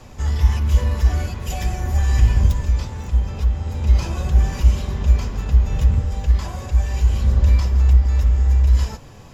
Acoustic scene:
car